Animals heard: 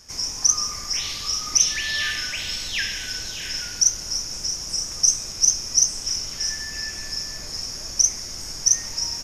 Black-faced Antthrush, Buff-breasted Wren, Gray Antbird, Screaming Piha